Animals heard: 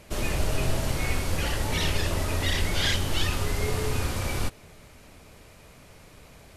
Bronze-winged Parrot